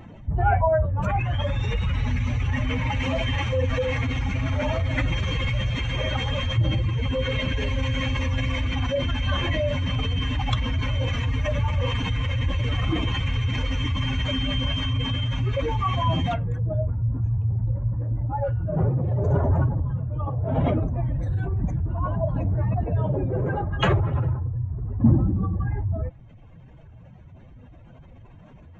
Disembarking Riverboat Crowd
A crowd of tourists disembark from the Belle of Cincinnati after a tour along the Ohio River. Crowd moves from right to left in the stereo image. There may be some mention of stepping in duck poop by one of the tourists, but I will leave that up to you to confirm.
GEAR: Zoom H6, XYH-6 X/Y capsule (120 degree stereo image), Rycote Windjammer, mounted on a tripod.
ADPP, belle, boat, boats, cincinnati, dock, ohio, river, riverside, shore, tourism, waterway, waves